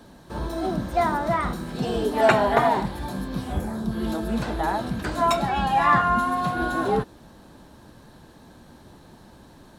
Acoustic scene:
restaurant